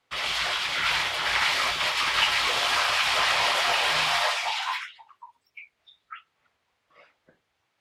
I needed a sound of running water into a bathtub from outside a closed door. Recorded with a Zoom H2 while I ran the water into my bathtub. This sound was used in a production of "Boys Next Door"